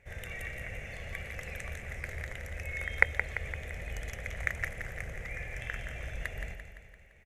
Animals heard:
Blue Jay, Wood Thrush